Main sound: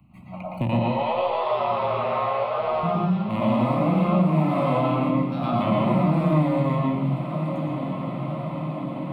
throat clearing